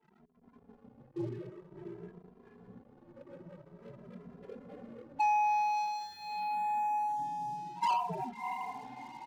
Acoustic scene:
elevator